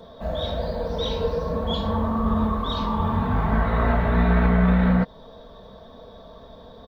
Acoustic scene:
residential area